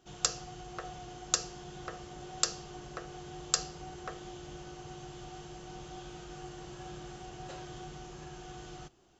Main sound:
valve